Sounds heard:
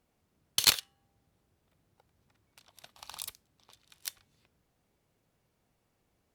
camera, mechanisms